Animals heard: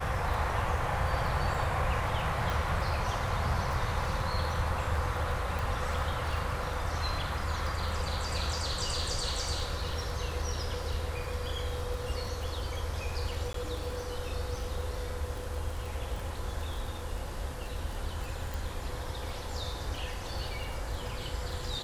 Gray Catbird, Ovenbird